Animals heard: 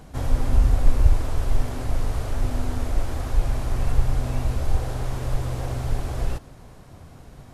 Tufted Titmouse